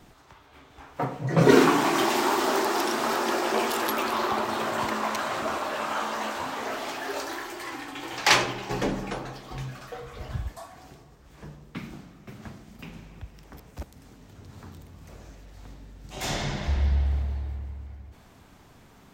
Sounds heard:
door open close, footsteps, keychain, toilet flushing